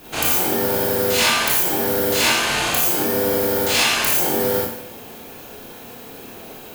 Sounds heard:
mechanisms